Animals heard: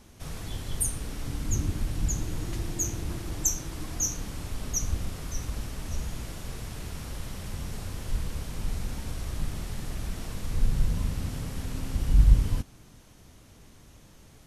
Rufous-tailed Hummingbird, Yellow-throated Euphonia